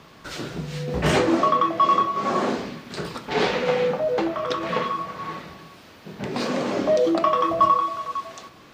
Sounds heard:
phone ringing, wardrobe drawer open close